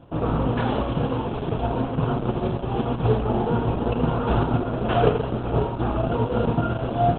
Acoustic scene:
cafe